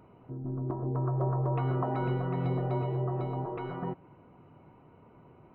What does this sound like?
key seq 17
A short synth keyboard sequence at 120 bpm. Part of a pads and keys sample pack.